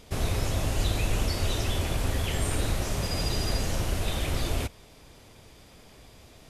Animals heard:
Gray Catbird, Song Sparrow, unidentified bird